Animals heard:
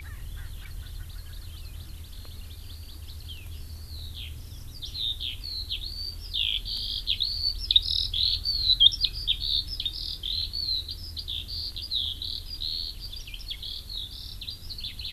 Erckel's Francolin, Eurasian Skylark, Hawaii Amakihi